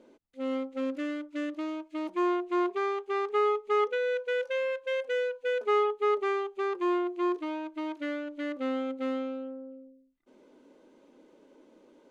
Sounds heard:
wind instrument and woodwind instrument, musical instrument, music